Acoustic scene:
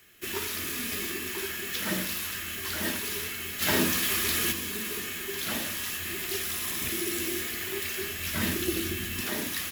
restroom